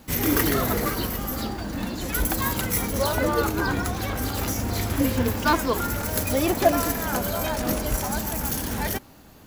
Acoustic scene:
park